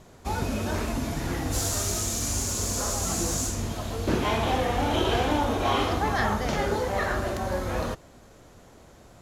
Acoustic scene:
subway station